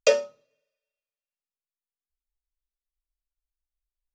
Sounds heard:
cowbell, bell